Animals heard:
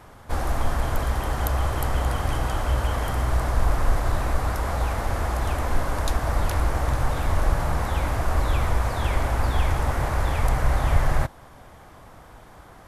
Northern Cardinal